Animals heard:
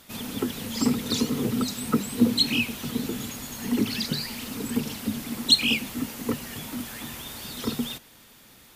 Superb Starling